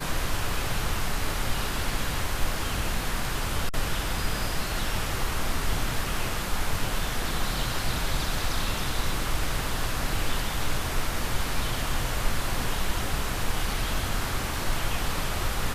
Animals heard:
Black-throated Green Warbler, Ovenbird, Red-eyed Vireo